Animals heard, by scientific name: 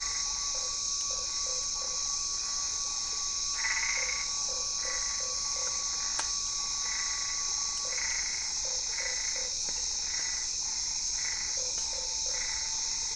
Boana albopunctata, Boana lundii